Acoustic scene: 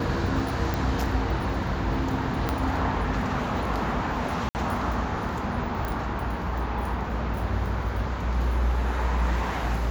street